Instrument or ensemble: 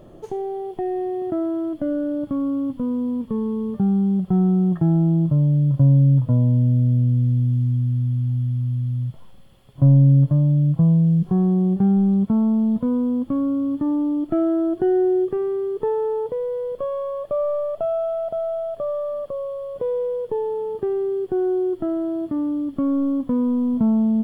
electric guitar